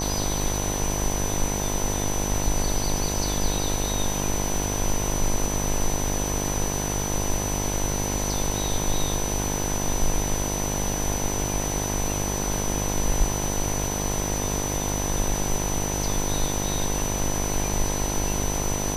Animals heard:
Mountain Chickadee, Yellow-rumped Warbler